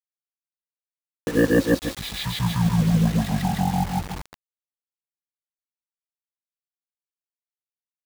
"off to see the wizard" randomly recorded during a music recording session, run through a pitch shifter and a delay and maybe a few other filters.
voicerecording, offtoseethewizard